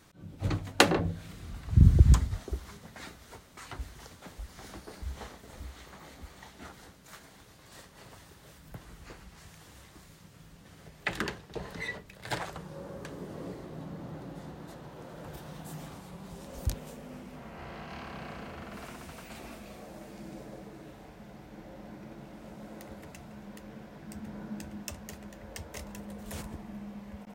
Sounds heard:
door open close, footsteps, keyboard typing, window open close